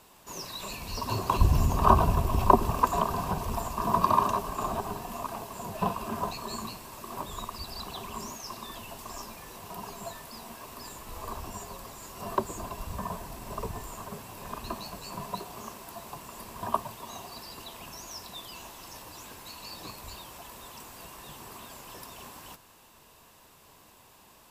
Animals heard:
Abyssinian Thrush